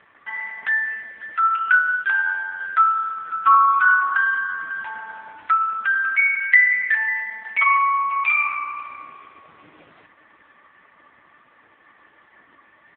A stereo recording of an old music box playing Brahms' Lullaby. The music box hung above my crib in the late 80s!